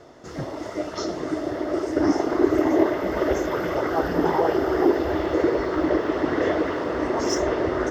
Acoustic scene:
subway